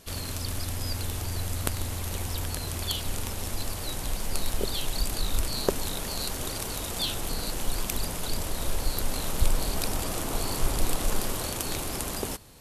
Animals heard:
Eurasian Skylark